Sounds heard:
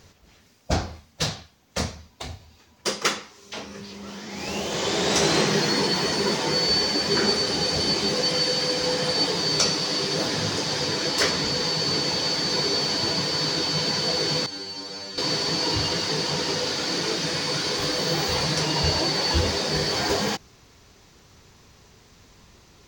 phone ringing, vacuum cleaner